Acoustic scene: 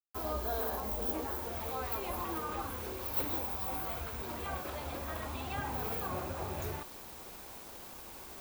crowded indoor